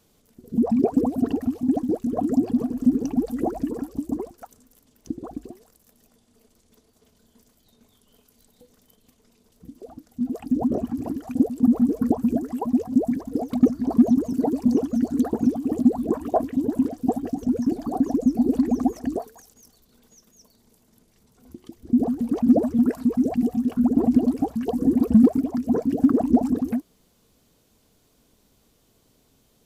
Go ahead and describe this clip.
Bubbles of a little underground stream below a rock in the forest near Bolzano/Italy, H2 built-in micro
bubble, bubbles, creek, field-recording, nature, river, stream, water